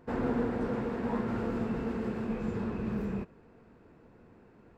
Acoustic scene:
subway